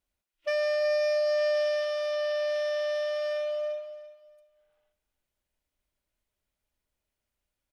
Part of the Good-sounds dataset of monophonic instrumental sounds.
instrument::sax_tenor
note::D
octave::5
midi note::62
good-sounds-id::5028